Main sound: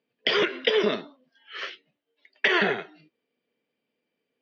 cough